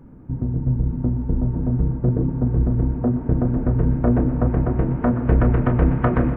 Dark Synth Drone Action Mood Atmo Cinematic Film Music